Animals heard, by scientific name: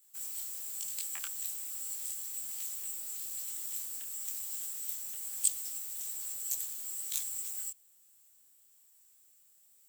Helicocercus triguttatus